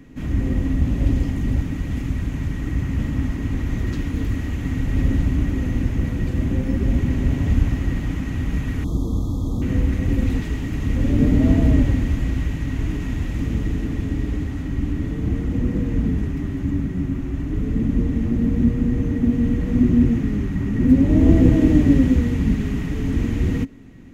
Howling Wind on Backdoor Porch
ambient, blowing, creepy, effects, field, howling, outdoors, recording, scary, sound, wind, windy